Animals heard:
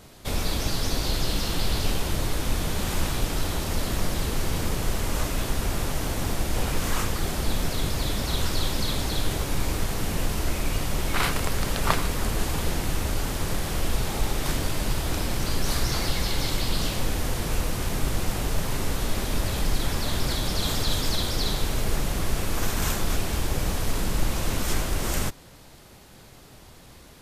Northern Waterthrush, Ovenbird